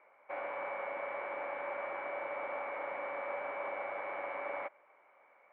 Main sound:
pump